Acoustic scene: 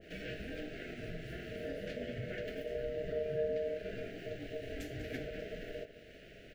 crowded indoor